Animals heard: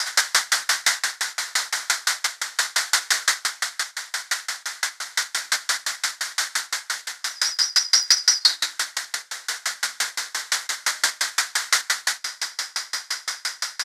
Yellow-rumped Warbler